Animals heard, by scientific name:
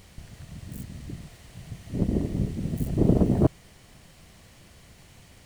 Chorthippus brunneus